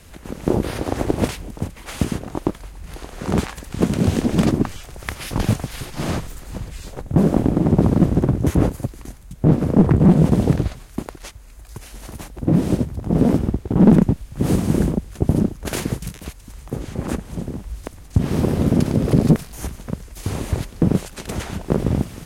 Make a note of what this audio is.
Lumipalloa pyöritetään nuoskalumessa, narinaa, myös askeleita lumessa, lähiääni.
Paikka/Place: Suomi / Finland / Vihti, Ojakkala
Aika/Date: 29.03.1996